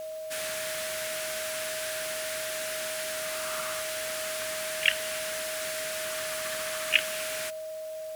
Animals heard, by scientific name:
Barbitistes serricauda